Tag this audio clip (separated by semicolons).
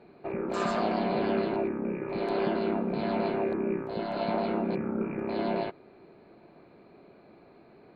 Sound; Ambient; Sci-Fi; Background; game; Dub; track; project; Strange; Dubstep; Electronic; cartoon; Weird; video; Alien; Funny; Effect; Machine; Audio; Spooky; Noise